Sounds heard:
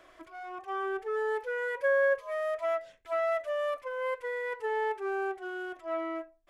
wind instrument and woodwind instrument, musical instrument, music